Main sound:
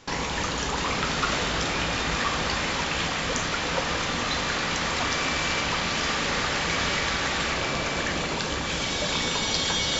pump